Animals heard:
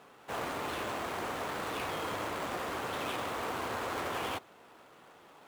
Red-eyed Vireo